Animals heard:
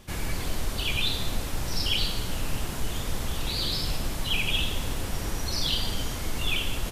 Black-throated Green Warbler, Red-eyed Vireo, Scarlet Tanager, White-breasted Nuthatch